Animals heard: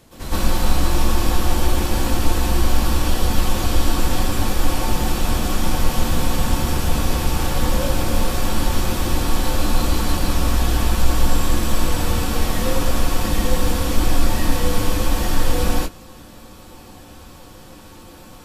Blue Jay, Golden-crowned Kinglet, Mourning Dove, Ovenbird, Yellow-rumped Warbler